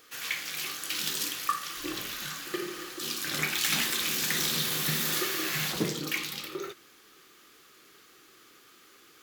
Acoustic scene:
restroom